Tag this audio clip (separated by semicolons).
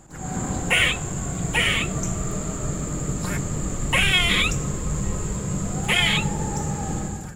animal; field-recording; nature; outdoor; squirrel